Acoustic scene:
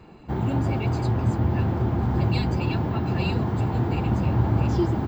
car